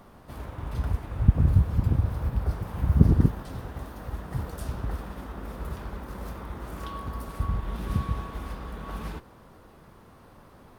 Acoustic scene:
residential area